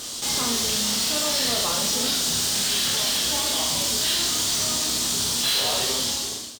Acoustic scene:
restaurant